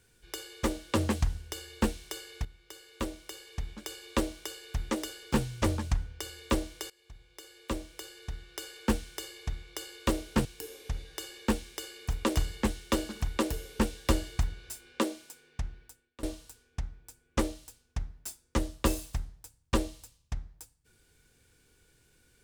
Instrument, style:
drum kit, rock